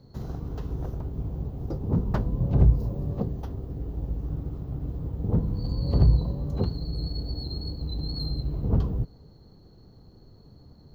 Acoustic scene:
car